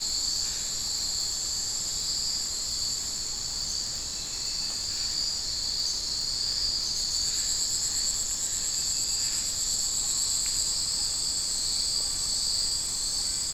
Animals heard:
Amazonian Pygmy-Owl